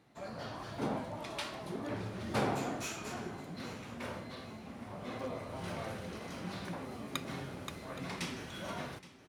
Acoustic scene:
restaurant